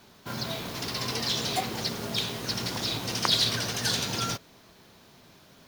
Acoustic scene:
park